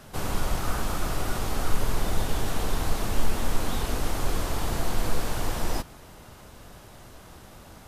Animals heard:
American Crow, Purple Finch, Yellow-rumped Warbler